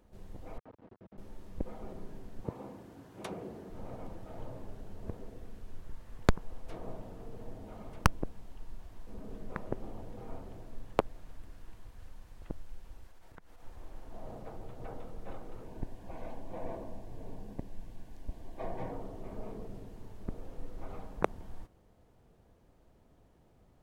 GGB tower SEE
Contact mic recording of the Golden Gate Bridge in San Francisco, CA, USA at the south tower, east leg, east face. Recorded December 18, 2008 using a Sony PCM-D50 recorder with hand-held Fishman V100 piezo pickup and violin bridge.